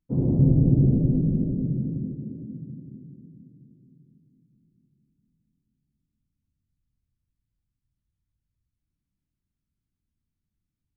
dark movement2
dark, rumble, fx